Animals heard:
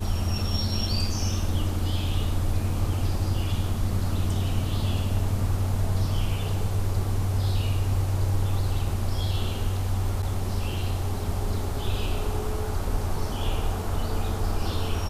Black-throated Green Warbler, Red-eyed Vireo